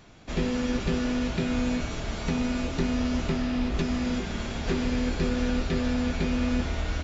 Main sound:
slide rail